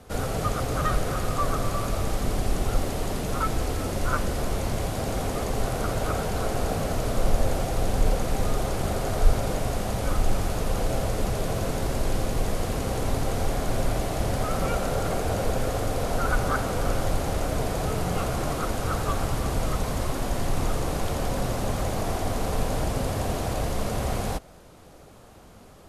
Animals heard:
Canada Goose